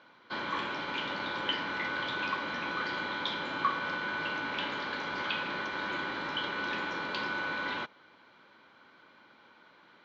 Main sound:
pump